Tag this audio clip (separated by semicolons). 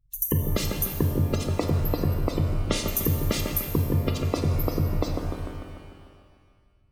break; drum-loop; groovy; breakbeat; dnb; drums